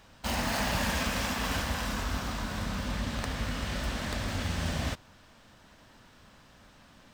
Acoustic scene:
street